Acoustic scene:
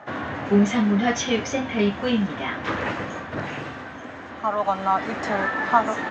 bus